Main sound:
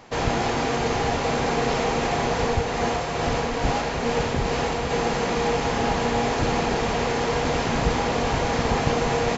fan